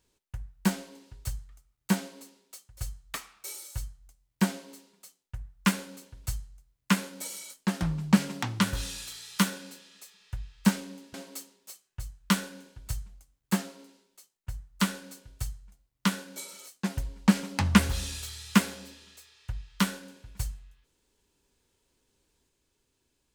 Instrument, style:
drum kit, soul